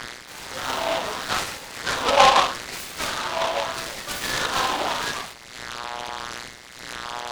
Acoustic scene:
cafe